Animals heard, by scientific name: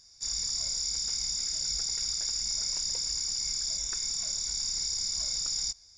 Physalaemus cuvieri